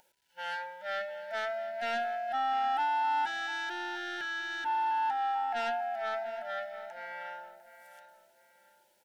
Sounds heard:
wind instrument and woodwind instrument, musical instrument, music